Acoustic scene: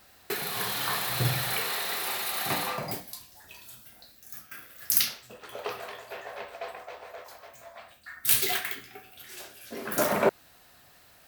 restroom